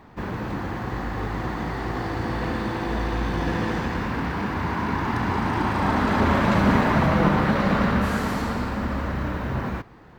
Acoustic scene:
residential area